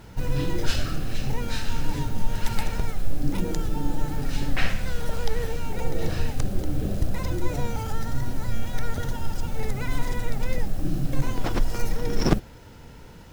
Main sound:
mosquito